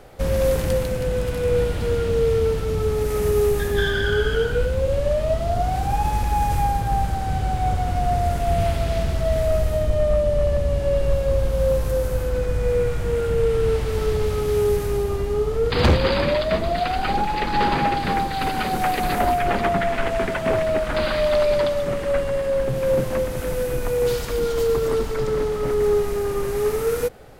Natural Disaster
A mixed file of a vicious earthquake then a tsunami rolling in